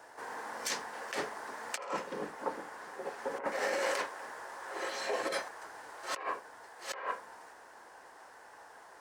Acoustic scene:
kitchen